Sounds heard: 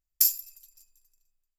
tambourine, percussion, musical instrument, music